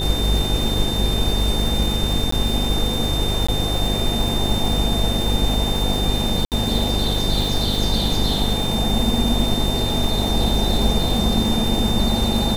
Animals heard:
Ovenbird, Red-breasted Nuthatch, Winter Wren